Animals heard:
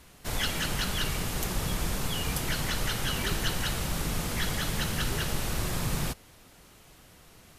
American Robin, Steller's Jay